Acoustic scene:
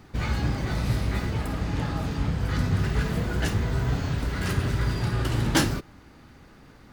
street